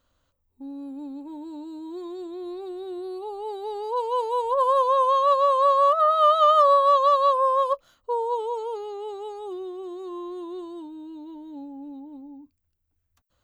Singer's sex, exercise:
female, scales